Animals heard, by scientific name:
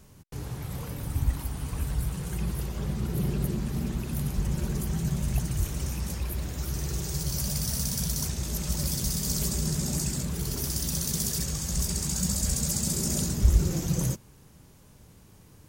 Chorthippus biguttulus